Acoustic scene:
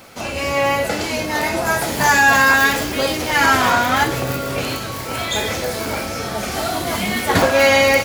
crowded indoor